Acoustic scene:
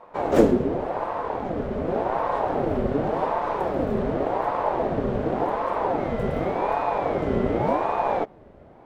subway